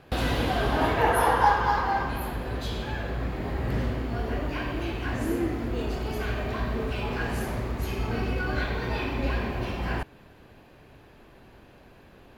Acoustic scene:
subway station